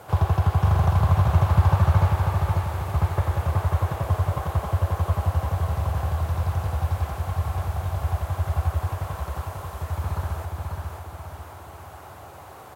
AJS M 350 cm3, vm 1952. Lähestyy metsäpolulla, ajaa hitaasti ohi ja etääntyy. Pakoputki pärisee.
Paikka/Place: Suomi / Finland / Kitee / Kesälahti
Aika/Date: 19.07.1982